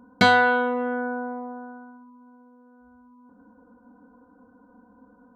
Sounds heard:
acoustic guitar, guitar, plucked string instrument, musical instrument, music